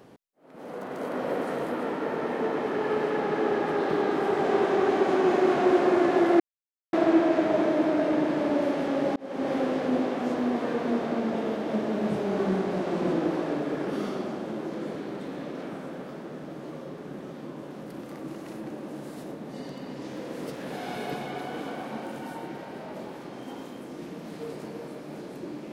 St. Petersburg Metro November 2016. Metro stopping and leaving the station. People talking. Recorded with a Zoom H1.
ambience, metro, people